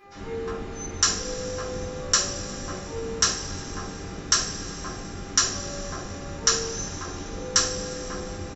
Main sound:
valve